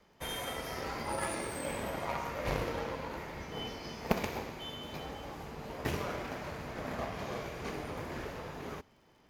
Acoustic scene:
subway station